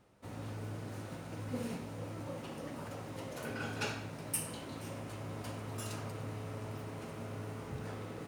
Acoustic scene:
cafe